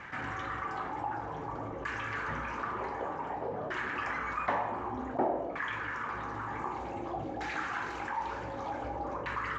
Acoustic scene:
restroom